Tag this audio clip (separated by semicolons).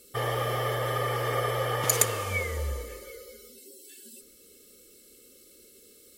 disk; drive; hard; hdd; machine; motor; rattle; seagate